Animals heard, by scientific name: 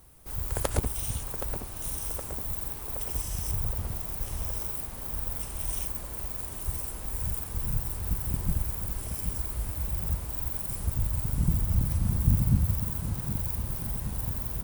Bicolorana bicolor